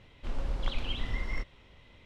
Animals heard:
Black-throated Green Warbler, Pileated Woodpecker, Red-eyed Vireo